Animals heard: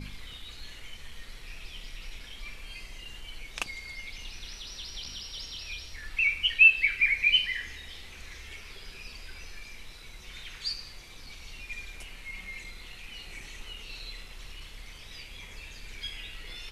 Apapane, Hawaii Amakihi, Iiwi, Omao, Red-billed Leiothrix